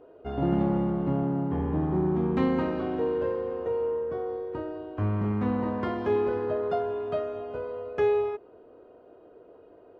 Short melancholic theme on piano
The beauty of minor6 chords which I love the most.